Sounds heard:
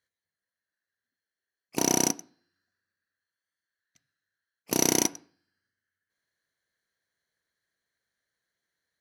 tools